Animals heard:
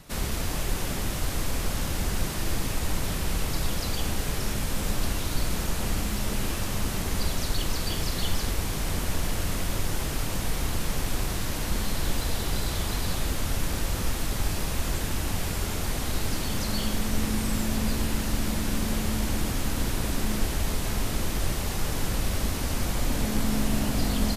Ovenbird